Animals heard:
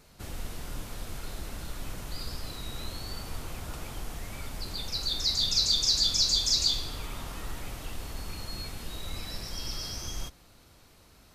American Crow, Black-throated Blue Warbler, Eastern Wood pewee, Ovenbird, White-throated Sparrow